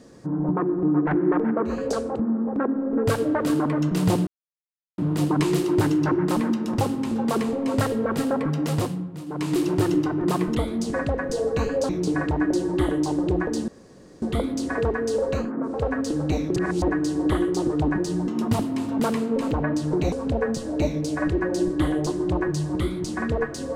Day 5 5th July AlienXXX Nostromo
Day 5. A loop made from bits of these sounds by AlienXXX:
The name, you ask? I was trying to remember the name of the Novakill VST promoted in dare-39. But 'Nostromo' got there first, and then I found it was coincidental.
Edited in Audacity- reverb added.
This is a part of the 50 users, 50 days series I am running until 19th August- read all about it here.